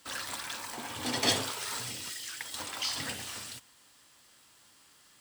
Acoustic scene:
kitchen